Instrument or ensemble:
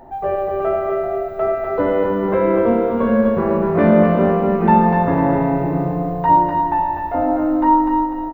solo piano